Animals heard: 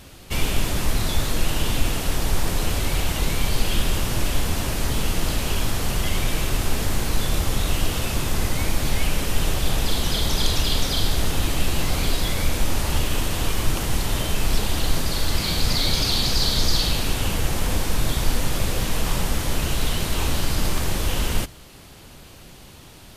Black-throated Blue Warbler, Ovenbird, Red-eyed Vireo, Tufted Titmouse